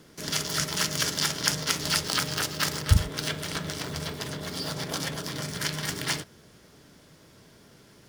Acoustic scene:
restroom